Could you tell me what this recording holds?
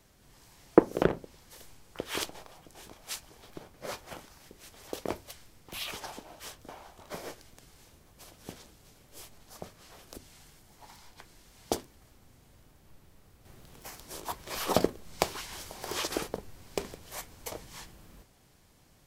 lino 06d ballerinas onoff
Putting ballerinas on/off on linoleum. Recorded with a ZOOM H2 in a basement of a house, normalized with Audacity.
footstep, footsteps, step, steps